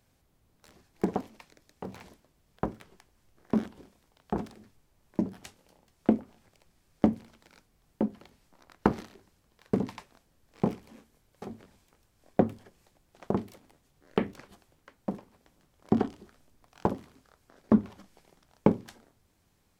wood 18a trekkingboots walk
Walking on a wooden floor: trekking boots. Recorded with a ZOOM H2 in a basement of a house: a large wooden table placed on a carpet over concrete. Normalized with Audacity.